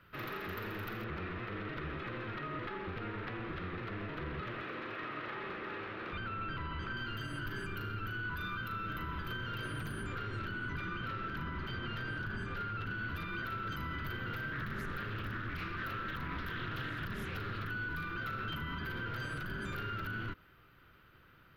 Driving rhythm created by dpo mapped through QMMG in lo-pass mode. Special effects through Mimeophon Erbe-Verb and Echophon. X-PAN shifts the pan (before the sh-t hits it). Sock it to me... and enjoy!